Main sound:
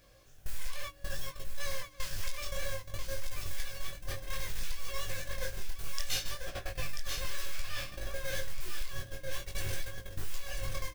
mosquito